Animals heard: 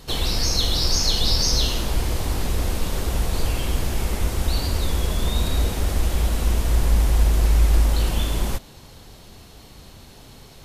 Common Yellowthroat, Eastern Wood pewee, Red-eyed Vireo